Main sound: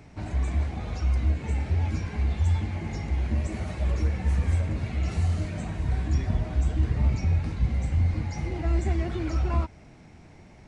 speech